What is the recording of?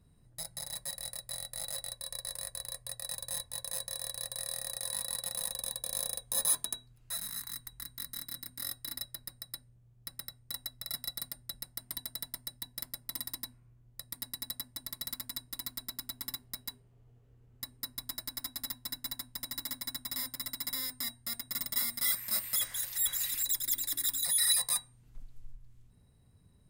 The spigot of a metal sink being twisted and rubbed with damp fingers. Possibly good for creature scream or whine sfx.